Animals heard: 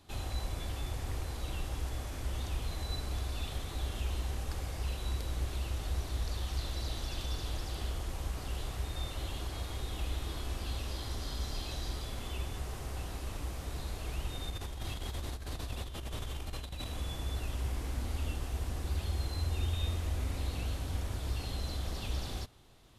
Black-capped Chickadee, Ovenbird, Red-eyed Vireo, Veery